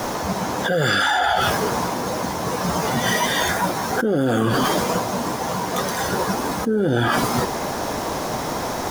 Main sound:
sigh